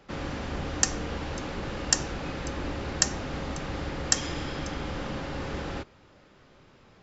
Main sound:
valve